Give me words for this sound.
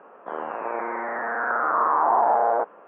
Some kind of digital stretching sound or something like that.